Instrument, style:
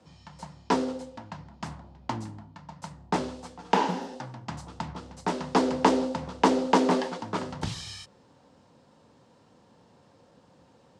drum kit, hiphop